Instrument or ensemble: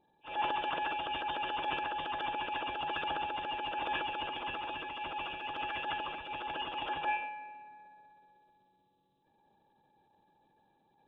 dan tranh